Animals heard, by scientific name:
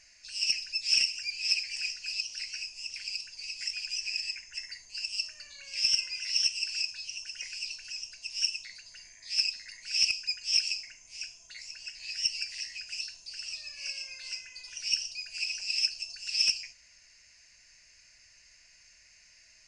Dendropsophus minutus, Dendropsophus nanus, Leptodactylus podicipinus, Physalaemus albonotatus